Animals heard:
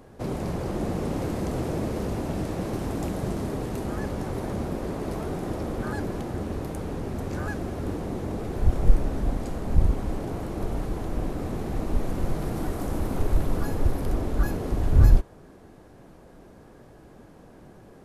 Canada Goose